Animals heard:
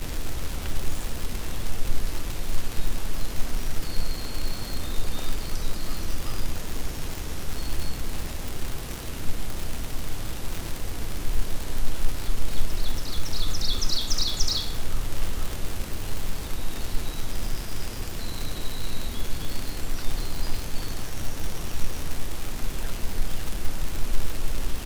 American Crow, Black-throated Green Warbler, Ovenbird, Winter Wren